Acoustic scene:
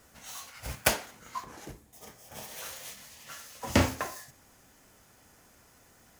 restroom